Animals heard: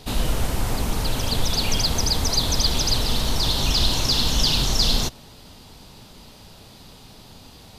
Ovenbird, Red-eyed Vireo